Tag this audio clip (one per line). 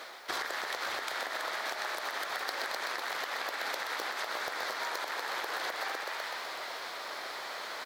cheering
long
appreciation
whooping
whoop
group
cheer
clapping
audience
concert-hall
applause